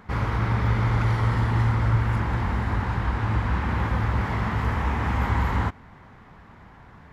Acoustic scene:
street